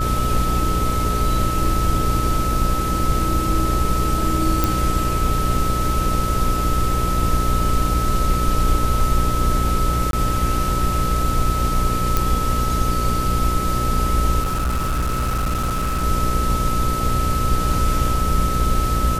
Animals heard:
Blackburnian Warbler